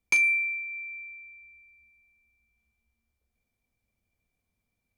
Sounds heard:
glockenspiel, mallet percussion, percussion, musical instrument, music